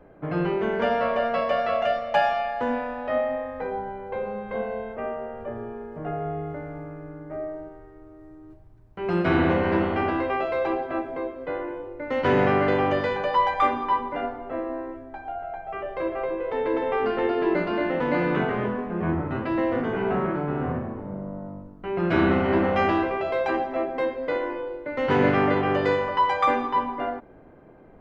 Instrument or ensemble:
solo piano